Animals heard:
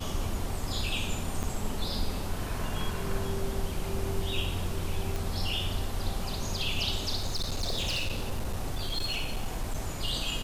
Black-capped Chickadee, Black-throated Blue Warbler, Blackburnian Warbler, Ovenbird, Red-eyed Vireo